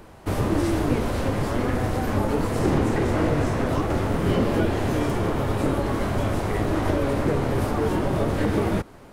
Indoor environment at Budapest Grand Market Hall
Environment of Budapest Grand Market Hall in 2014, lasd days before christmas.
budapest, grand, hall, market, people